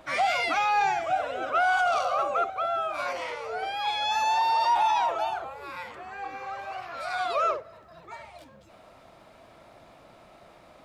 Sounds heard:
cheering, human group actions